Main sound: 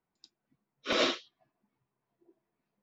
sniff